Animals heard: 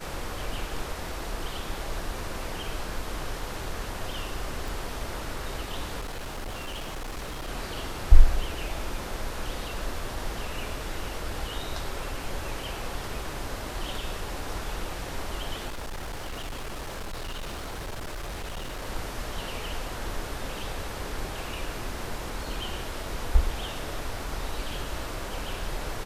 Red-eyed Vireo